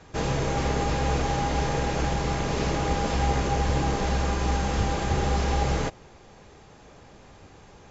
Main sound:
fan